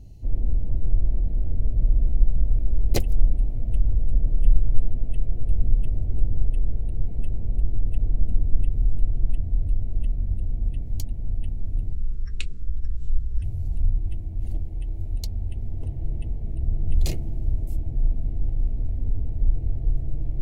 There are 2 recordings of signaling and U-Turn, trying to maintain consistent engine sound. Each set has several seconds of engine noise, followed by an aggressive turn signal, and then some wheel turn action.